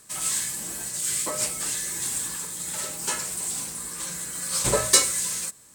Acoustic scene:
kitchen